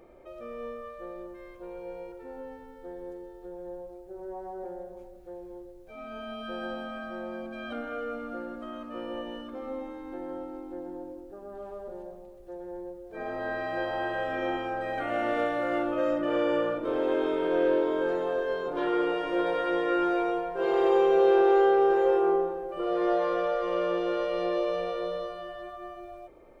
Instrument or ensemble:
wind octet